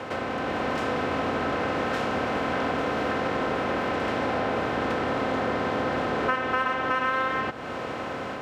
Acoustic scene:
subway station